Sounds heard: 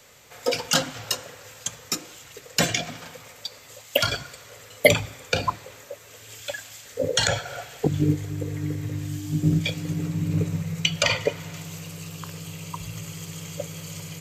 cutlery dishes, microwave, running water